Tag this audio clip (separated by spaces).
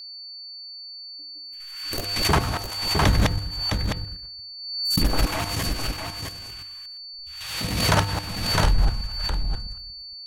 thud wood